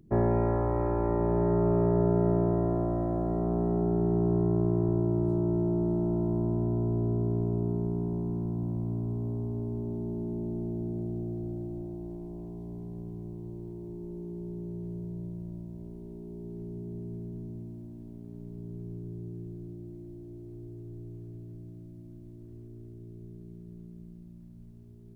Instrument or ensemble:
grand piano